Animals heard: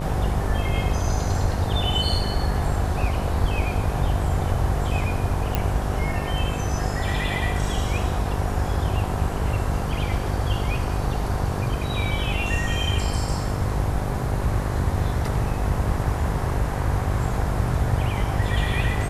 American Robin, Wood Thrush